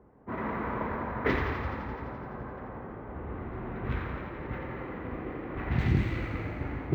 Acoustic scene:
residential area